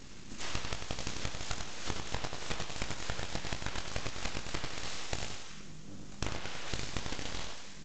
Paint can shaken vigorously. Audiotechnica BP4025 into Sound Devices Mixpre-3